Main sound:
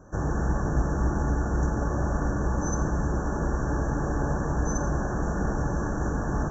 fan